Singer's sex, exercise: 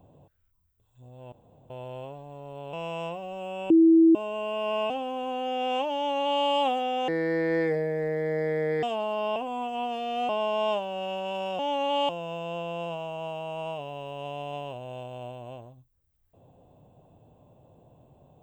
male, scales